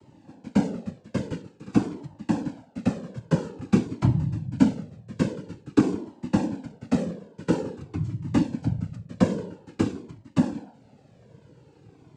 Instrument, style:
drum kit, neworleans